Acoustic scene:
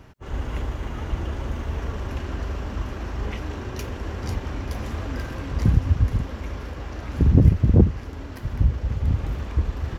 street